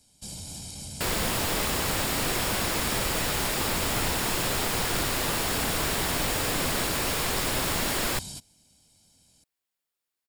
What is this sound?
Rainy night
I didn't notice many good rain sounds on this site so I decided to leave my mic recording beside my window :P it's pretty short but enjoy
Recorded with Sony HDR PJ260V then edited with Audacity
ambient, sound, shower, low, bassy, deep, thunder, ambiance, rumble, ambiant, rain, ambience, atmosphere, rolling